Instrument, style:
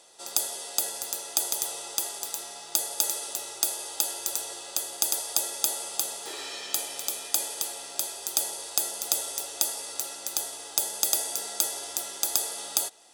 drum kit, jazz